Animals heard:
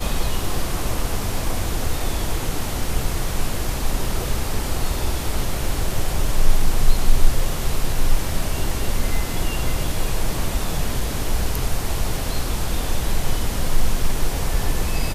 Hermit Thrush